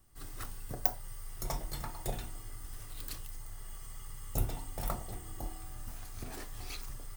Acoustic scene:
kitchen